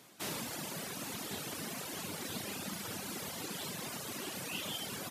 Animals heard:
Scarlet Tanager